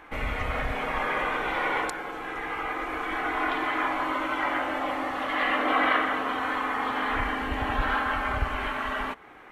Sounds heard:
aircraft, vehicle